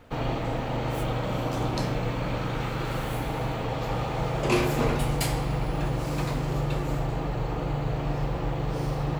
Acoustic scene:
elevator